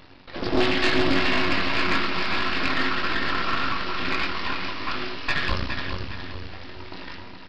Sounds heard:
toilet flush, domestic sounds and home sounds